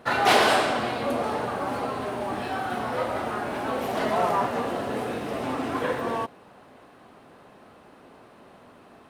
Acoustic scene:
subway station